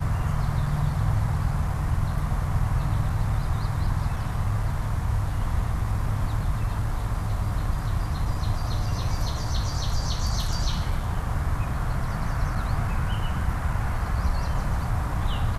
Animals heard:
Baltimore Oriole, Ovenbird